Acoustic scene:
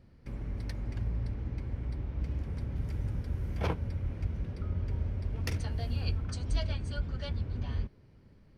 car